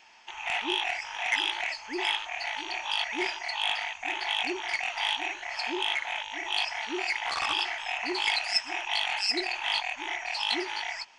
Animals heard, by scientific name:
Boana raniceps, Dendropsophus minutus, Dendropsophus nanus, Leptodactylus fuscus, Leptodactylus labyrinthicus, Pithecopus azureus, Scinax fuscovarius